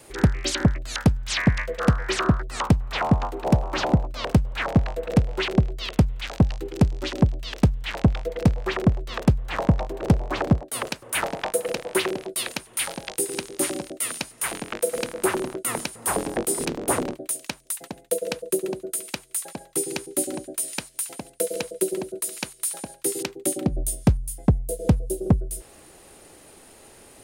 phased delay hat
beat, dance, digital, drum, electronic, loop, modular, synth, synthesizer, techno